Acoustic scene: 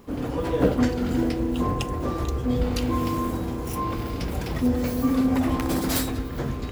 restaurant